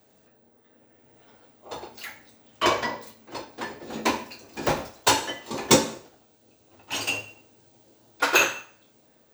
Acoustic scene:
kitchen